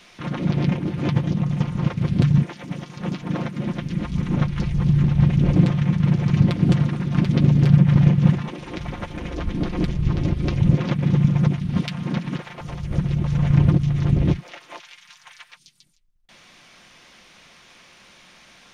synthesized data soundscape, ghosts in the machine
computer, data, machine